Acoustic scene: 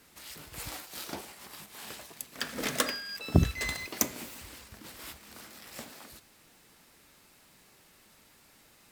elevator